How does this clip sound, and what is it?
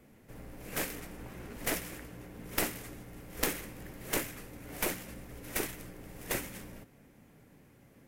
Hitting a man with the branch o a palm tree